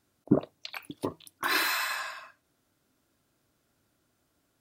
A person gulping down a liquid followed by a contented sigh. A combination of two sounds - recording my throat close to my computer's mic while drinking, and a satisfied exhale. Recorded with Ableton.